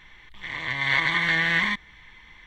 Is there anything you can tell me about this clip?
blow.nose.05
daxophone, friction, idiophone, instrument, wood